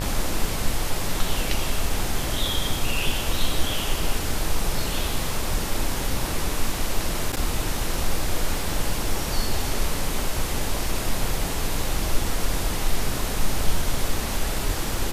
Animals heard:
Black-throated Green Warbler, Red-eyed Vireo, Scarlet Tanager